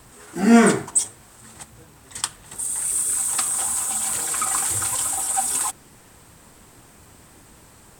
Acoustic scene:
kitchen